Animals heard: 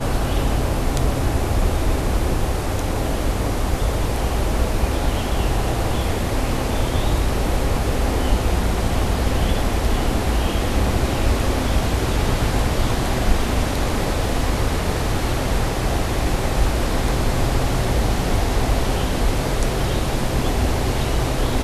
Red-eyed Vireo